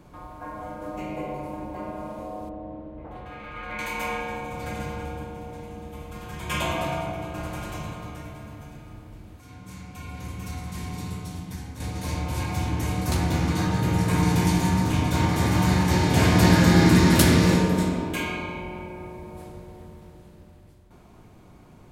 handrails sounds
Tapping and drumming on handrails in a corridor at UPF Communication Campus in Barcelona.
campus-upf, corridor, drumming, handrails, metal, rhythm, tanger-upf, tapping, UPF-CS14